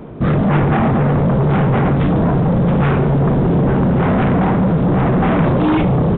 Some firework launch 1
Some firework launch recorded by SONY STEREO DICTAPHONE in Pécel, on 31st December 2011.
year, fireworks, firework, new, rocket